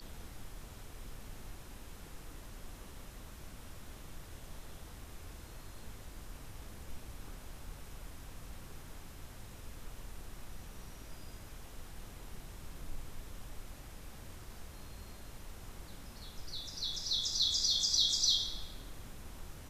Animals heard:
Black-throated Green Warbler, Ovenbird